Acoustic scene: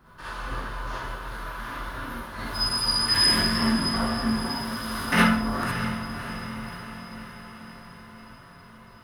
elevator